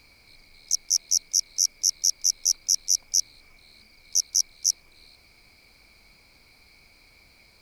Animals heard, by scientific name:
Eumodicogryllus theryi